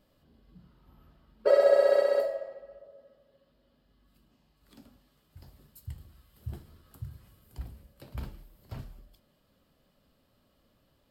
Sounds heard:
bell ringing, footsteps